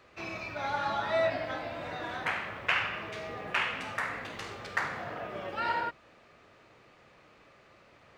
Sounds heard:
cheering, shout, human group actions, human voice